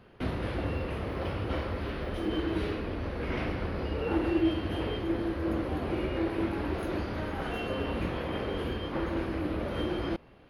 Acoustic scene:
subway station